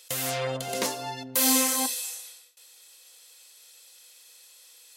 This is a small fanfare progression for when a game begins. Created in GarageBand and edited in Audacity.